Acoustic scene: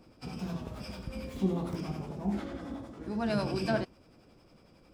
restaurant